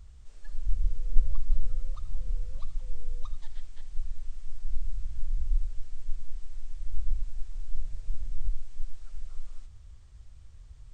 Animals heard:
Hawaiian Petrel